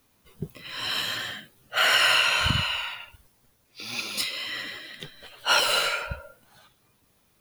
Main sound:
sigh